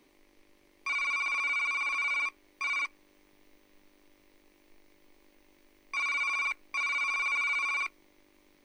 DIGITAL TYPING
A computer beeping sound as it types.
sound, type, digital, beeps, old, army, computer, typing, fx, beep